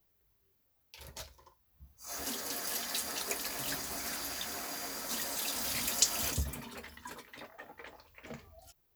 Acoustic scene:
restroom